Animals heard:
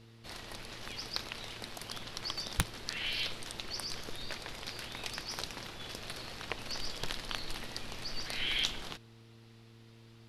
Omao